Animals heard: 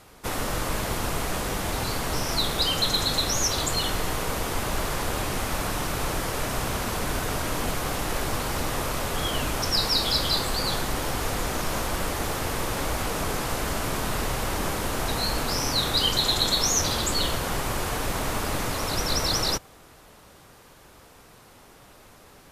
Fox Sparrow, MacGillivray's Warbler